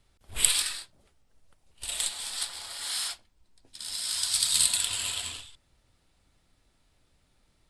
B4 curtain-opening
opening and closing the curtain inside a room
close, curtain, open